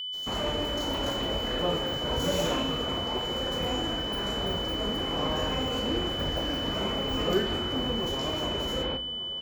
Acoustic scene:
subway station